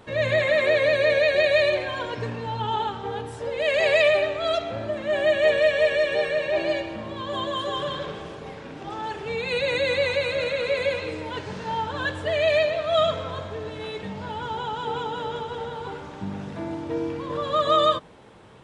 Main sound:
piano